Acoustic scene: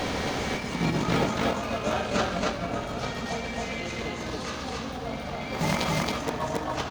cafe